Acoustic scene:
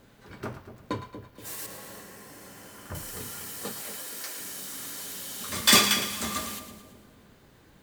kitchen